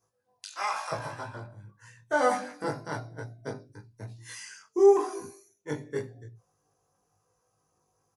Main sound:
laughter